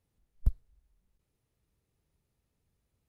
Fist bump kick
Two fists being bumped together. Could be used as a layer in a kick drum.
bump, drum, Fist, kick